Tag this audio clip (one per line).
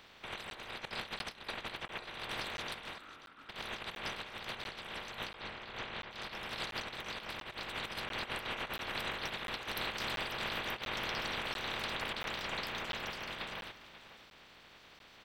glug
drain
submerged
bubbles
bubble
hydrophone
underwater
gurgle
liquid
water
bubbling